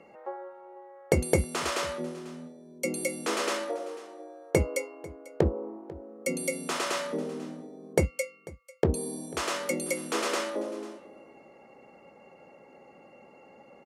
A metallic percussion loop over a chord progression in C major on piano. Perfect for your Blue Man Group cosplay!
drum-loop, piano, percussion-loop